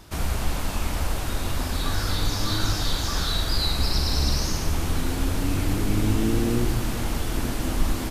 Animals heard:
American Crow, Black-throated Blue Warbler, Ovenbird